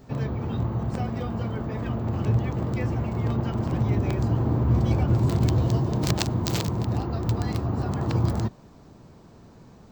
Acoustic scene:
car